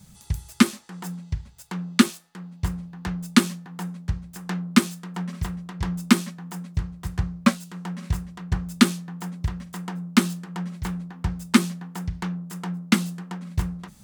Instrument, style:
drum kit, rock